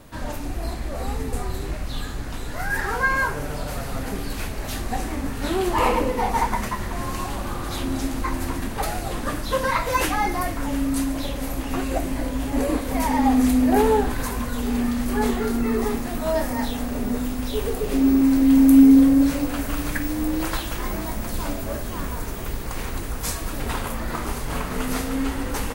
Atmo - Zoo - Besucher - Eberswalde - 201107
Atmosphere of visitors of a zoo. In the end you can hear a electric car passing.
atmosphere, visitor, zoo